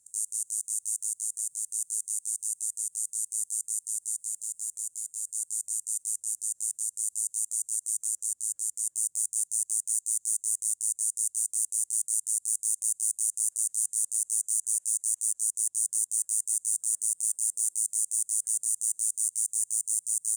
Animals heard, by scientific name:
Diceroprocta texana